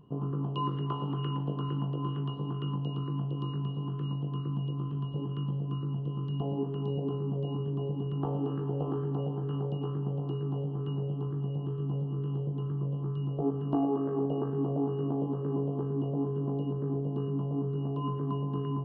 static ambient
Just one note of a synthetic piano morhped in ableton